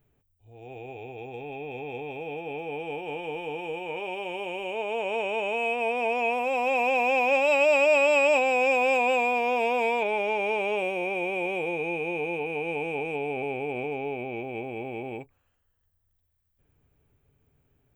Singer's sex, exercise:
male, scales